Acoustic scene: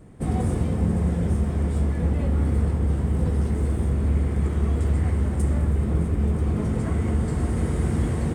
bus